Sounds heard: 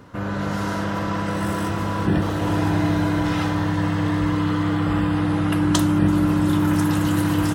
microwave, running water